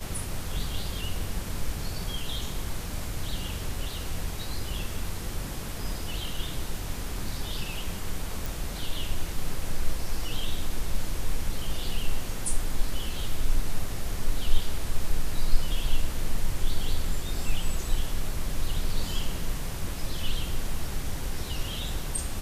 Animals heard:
Golden-crowned Kinglet, Red-eyed Vireo